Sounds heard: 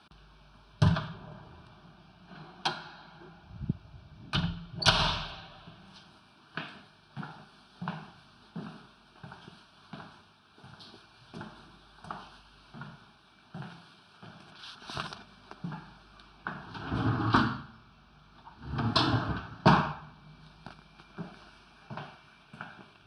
door open close, footsteps, wardrobe drawer open close